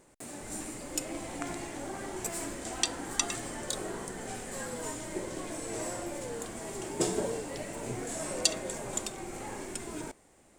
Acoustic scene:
restaurant